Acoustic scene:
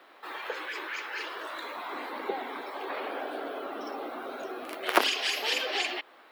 residential area